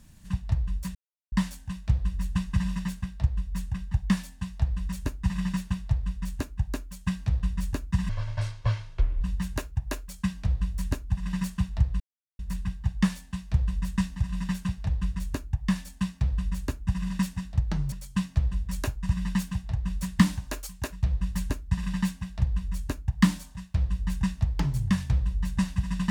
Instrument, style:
drum kit, latin